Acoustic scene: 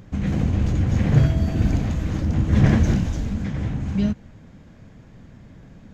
bus